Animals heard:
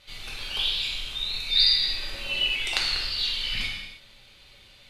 Apapane, Iiwi